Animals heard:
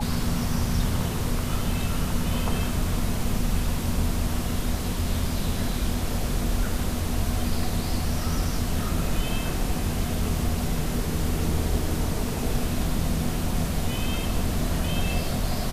American Crow, Northern Parula, Ovenbird, Red-breasted Nuthatch